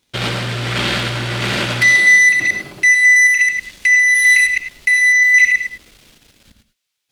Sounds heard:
microwave oven, domestic sounds and home sounds